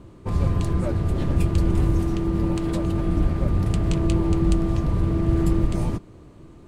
LandingDomodedovo-Short
Atmosphere in the plane. Landing in the Domodedovo. Short version.
Date: 2016.03.07
Recorder: Tascam DR-40